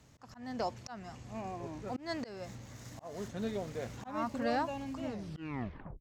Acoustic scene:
crowded indoor